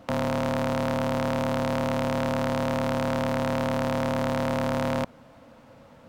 machinery hum
Electronic hum created in Pro Tools.
drone, device, hum, machinery, science